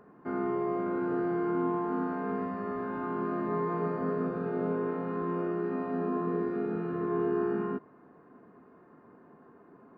Music ambience, slow, piano, playing, reversed, dramatic
Reversed and stretched recording of me playing on a piano.